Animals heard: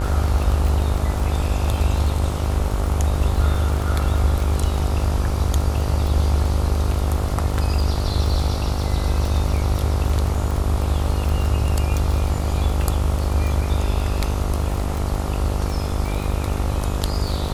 American Crow, Red-winged Blackbird, Song Sparrow, Swamp Sparrow, Tufted Titmouse